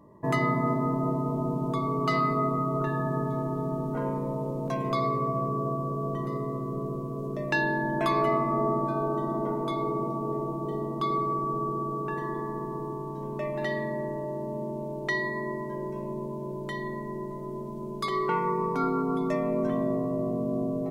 metal windchimes, beginning with a dense texture and gradually becoming more sparse, processed in Kontakt and edited in BIAS Peak
bell, chime, metallic, resonant, soundscape, windchime